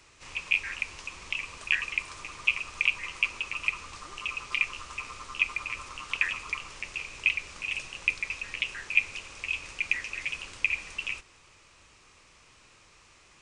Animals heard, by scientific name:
Boana bischoffi, Rhinella icterica, Sphaenorhynchus surdus